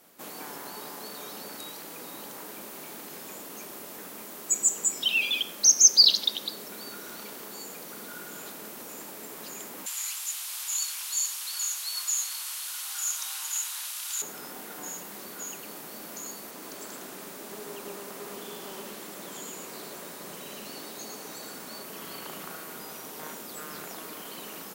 20151113 04.forest.bell
Natural ambiance with singing birds, buzzing insects, a distant sheep bell (you must pay atention). Recorded at 1000 m above the sea on Sierra de las Nieves Natural Park, near Ronda (S Spain), during an unusually warm autumn. Sennheiser MKH60 + MKH30 into Shure FP24 preamplifier, PCM M10 recorder. Decoded to Mid-side stereo with free Voxengo VST plugin
ambiance, autumn, birds, field-recording, forest, insects, mountains, nature, south-spain